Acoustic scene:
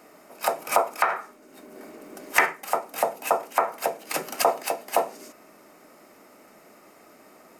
kitchen